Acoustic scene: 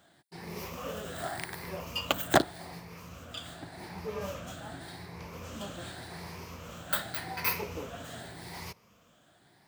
restaurant